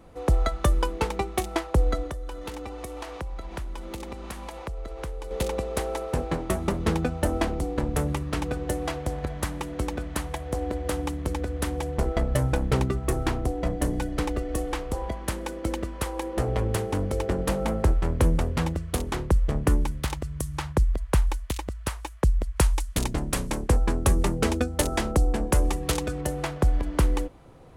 ABOUT THIS RELEASE:
This track contains a wonderful combination of pop and chipmusic, as well as a catchy melody and an optimistic attitude. The music has a strong tempo and is great for uplifting endeavors such as pushing forward, powering up, and expending all of one’s energy.
Thank you for listening.
USAGE RIGHTS AND LIMITATIONS:
This work's author MUST be properly credited as follows:
Snabba Ladda, Snappy beat, Cheerful feeling!
ABOUT THE ARTIST:
Creatively influenced by the likes of Vangelis, Jean Michel Jarre, KOTO, Laserdance, and Røyksopp, Tangerine Dream and Kraftwerk to name a few.
Thank you for your cooperation.
Take care and enjoy this composition!